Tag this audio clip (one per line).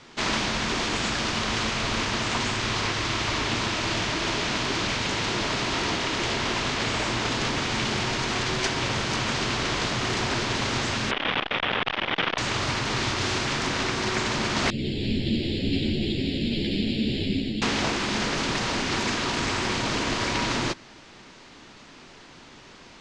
plane
summer
ambience
binaural
field-recording
Zoom
nature
weather
lavalieres
H1
rain